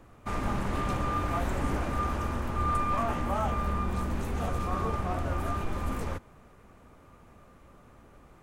City Sidewalk Noise & Reversing Truck Beeps
beeps, city, field-recording, new-york, nyc, people, public, reversing, sidewalk, truck